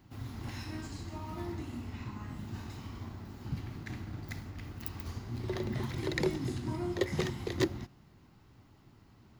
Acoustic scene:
cafe